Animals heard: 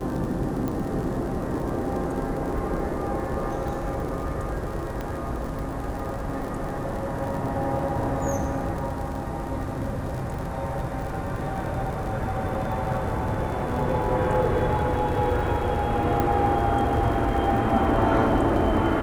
American Robin